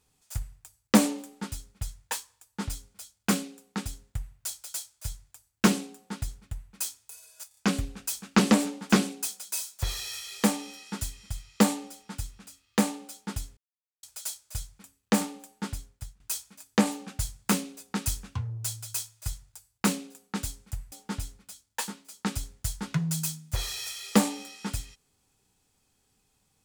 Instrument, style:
drum kit, neworleans